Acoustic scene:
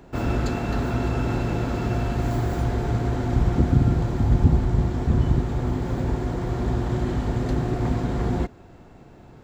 subway